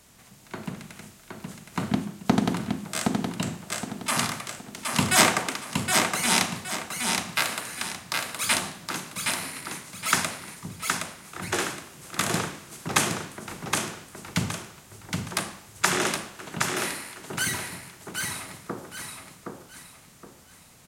20190101 wooden.floor.creaking
Close take of someone walking on a creaky wooden floor. EM172 Matched Stereo Pair (Clippy XLR, by FEL Communications Ltd) into Sound Devices Mixpre-3 with autolimiters off.
creaking, wooden, walk, stairs, floor, footsteps, field-recording